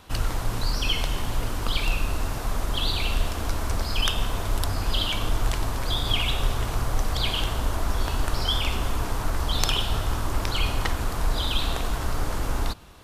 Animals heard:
Red-eyed Vireo